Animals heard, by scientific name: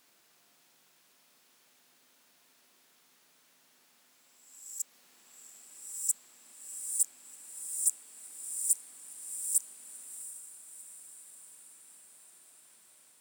Eupholidoptera schmidti